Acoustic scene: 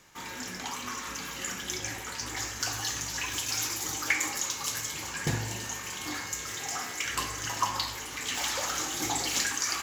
restroom